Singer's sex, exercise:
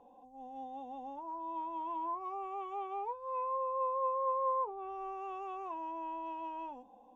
male, arpeggios